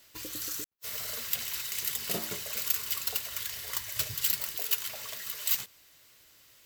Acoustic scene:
kitchen